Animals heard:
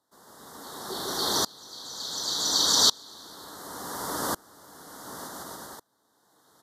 Ovenbird